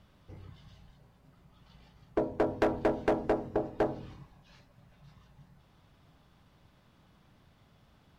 Knocking on Window
Sound of someone knocking on a house window. I needed this sound for an audio drama I was working on. Recorded with an Hp laptop.
sound, window